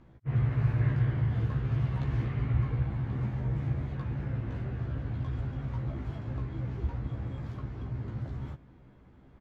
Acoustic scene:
park